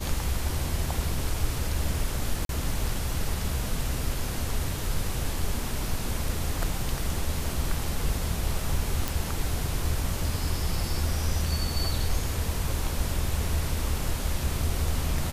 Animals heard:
Black-throated Green Warbler